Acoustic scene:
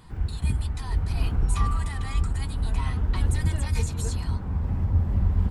car